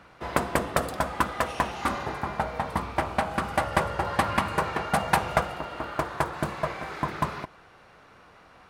SonicSnap JPPT6 Wall
Sounds recorded at Colégio João Paulo II school, Braga, Portugal.